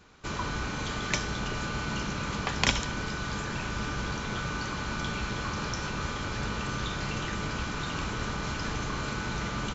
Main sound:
pump